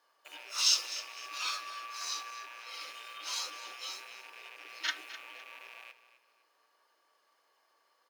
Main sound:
sniff